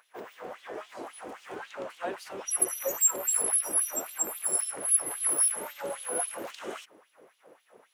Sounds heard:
car, motor vehicle (road), vehicle